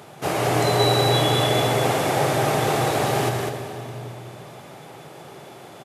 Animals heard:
Black-capped Chickadee